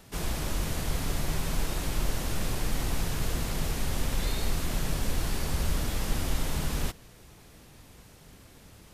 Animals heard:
Hermit Thrush